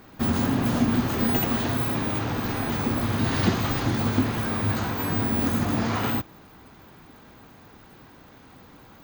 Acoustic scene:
bus